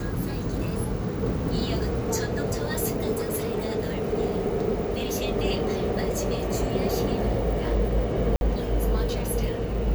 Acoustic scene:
subway